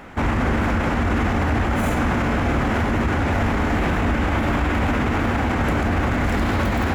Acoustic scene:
subway station